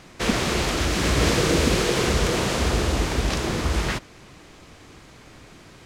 wind heavy tropical storm trees blowing close harsh +steps
heavy, storm, trees, tropical, wind